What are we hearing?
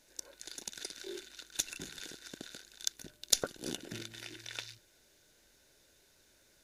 A long stereo mix of all the wacky desktop sounds. I have absolutely no idea what this can be used for :)
household, mad, effects, crazy, long, multiple, sounds, desktop, noise, mix, weird, workshop, stereo